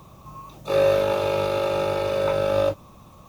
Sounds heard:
coffee machine